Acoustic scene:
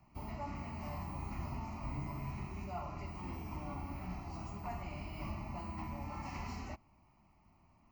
cafe